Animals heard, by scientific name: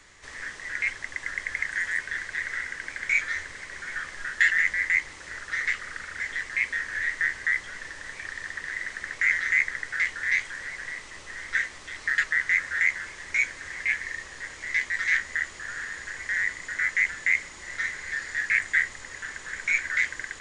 Boana bischoffi